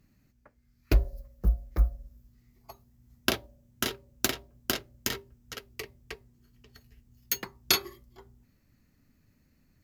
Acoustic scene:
kitchen